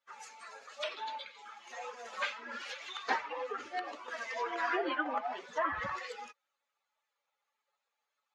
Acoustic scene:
crowded indoor